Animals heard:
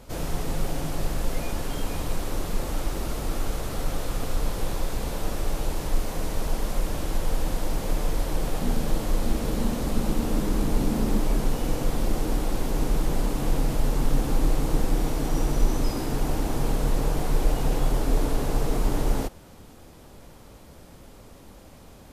Black-throated Green Warbler